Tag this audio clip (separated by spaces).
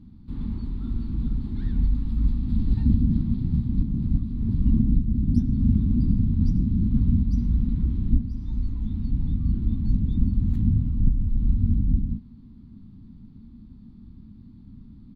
atmosphere ambient soundscape general-noise ambience field-recording background-sound london ambiance city